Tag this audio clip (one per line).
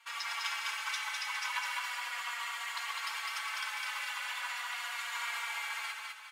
city
noise
street
street-noise